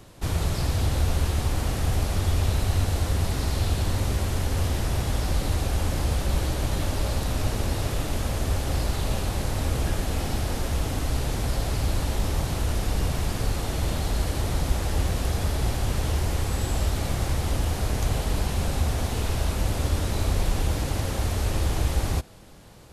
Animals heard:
American Goldfinch